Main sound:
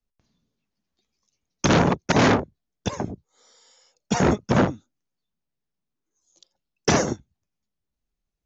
cough